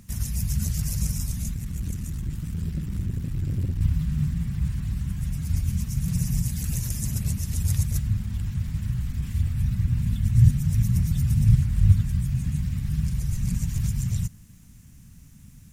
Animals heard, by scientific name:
Pseudochorthippus parallelus